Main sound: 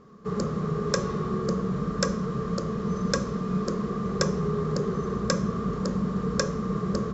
valve